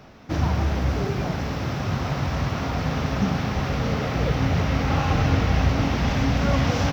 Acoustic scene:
residential area